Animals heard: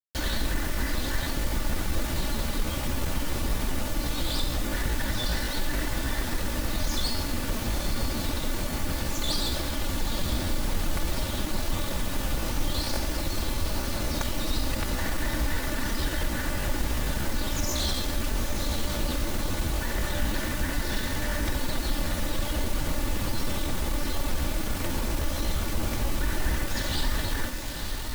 American Crow, Ovenbird, Red-eyed Vireo